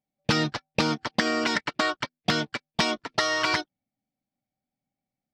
Some clean, minor, rhythmic riff on stratocaster guitar. Recorded using Line6 Pod XT Live.